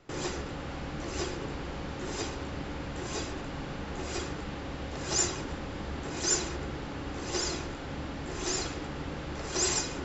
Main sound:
slide rail